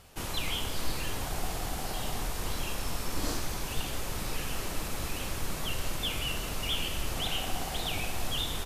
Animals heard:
Scarlet Tanager